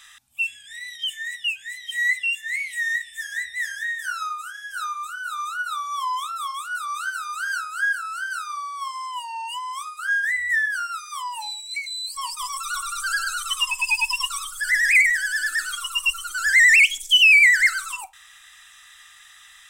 A woodwind thing with a fipple, no tone holes, and a piston at the far end for changing pitch. (Honestly, I don’t know what its name is in English nor in Russian. If you do—comment, please!)
Recorded by Sony Xperia C5305.
Update: horay, now I know its name.
woodwind, bird, cartoon, descending, swanee-whistle, pipe, ascending, fx, slide-whistle